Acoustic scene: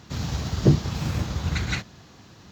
park